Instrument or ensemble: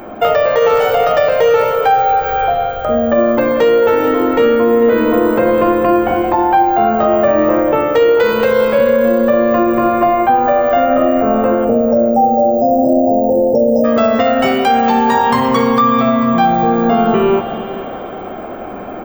solo piano